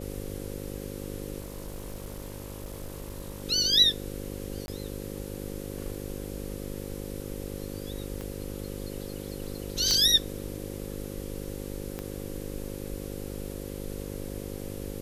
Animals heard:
Hawaii Amakihi